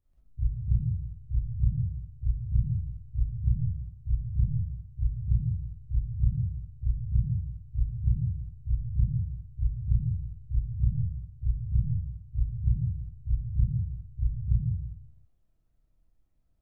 Human heartbeat, almost 70 beats per minute.